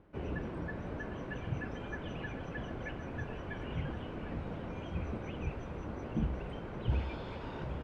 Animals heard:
Red-fronted Tinkerbird